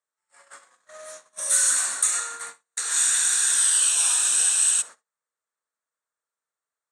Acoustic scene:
cafe